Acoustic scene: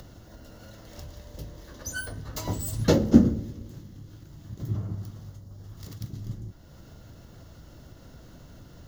elevator